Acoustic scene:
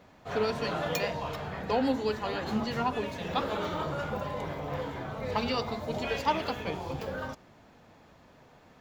crowded indoor